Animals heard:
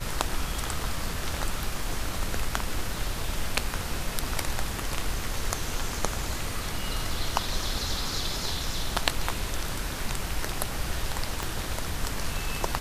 Blackburnian Warbler, Hermit Thrush, Ovenbird